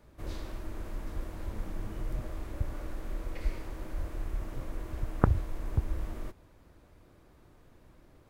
A wasp buzzing around a room.